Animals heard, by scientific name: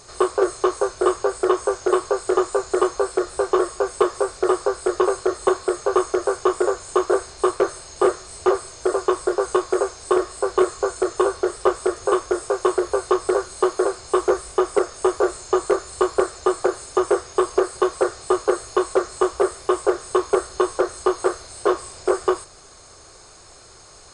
Boana faber